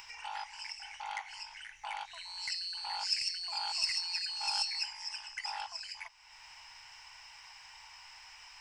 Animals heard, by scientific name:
Dendropsophus minutus, Elachistocleis matogrosso, Leptodactylus podicipinus, Physalaemus albonotatus, Physalaemus nattereri, Pithecopus azureus, Scinax fuscovarius